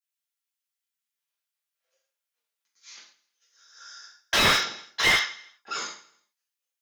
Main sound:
cough